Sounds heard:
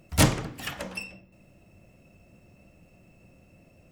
squeak, door, wood, domestic sounds and home sounds